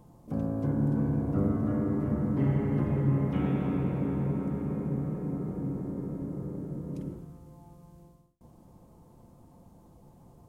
Detuned Piano Pattern Up 2
series of broken piano recordings made with zoom h4n
broken, eery, piano, thrilling, untuned